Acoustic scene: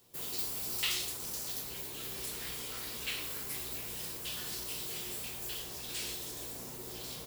restroom